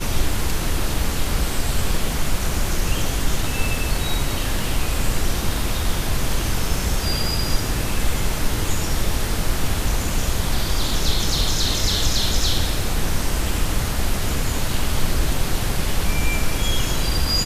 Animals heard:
Black-capped Chickadee, Black-throated Green Warbler, Hermit Thrush, Ovenbird